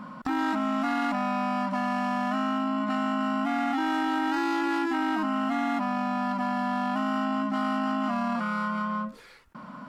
Gypsy 2 Mix
From a recording I'm demoing at the moment.2 clarinet parts mixed together. Part of a set.Recorded in Live with Snowball Mic.
group, melody, clarinet